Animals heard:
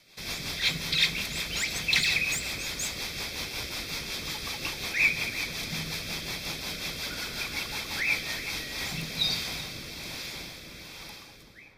Slate-colored Boubou, White-browed Sparrow-Weaver